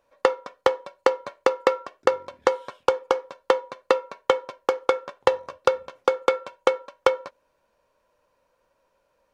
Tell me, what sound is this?
Tamborim, levada de samba.
brazil, brazilian, mpb